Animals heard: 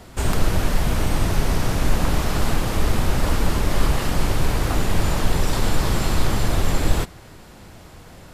Blackburnian Warbler, Golden-crowned Kinglet